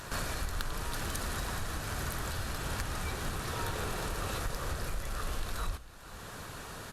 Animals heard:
Canada Goose